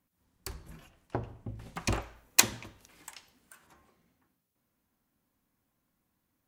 Puerta cierra
cerrar, entrar, Puerta